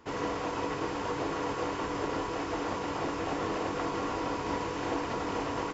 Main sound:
pump